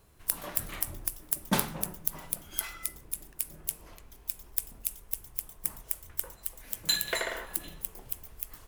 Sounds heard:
scissors, domestic sounds and home sounds